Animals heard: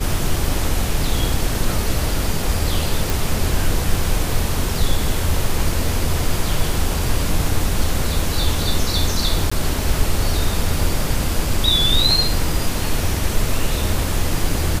Blue-headed Vireo, Dark-eyed Junco, Eastern Wood pewee, Ovenbird